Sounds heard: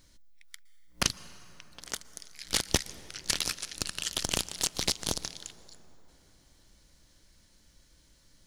packing tape and duct tape, domestic sounds and home sounds